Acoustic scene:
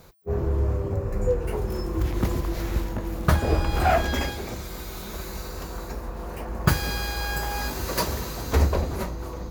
bus